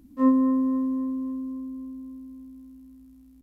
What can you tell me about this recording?
Fm Synth Tone 15